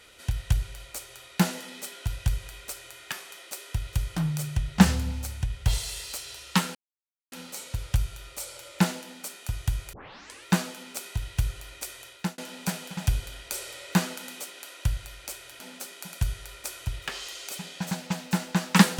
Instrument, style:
drum kit, rock